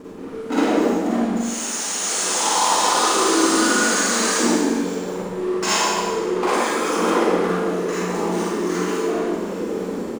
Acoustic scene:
restroom